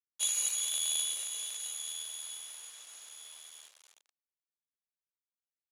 Viral Infection FX 01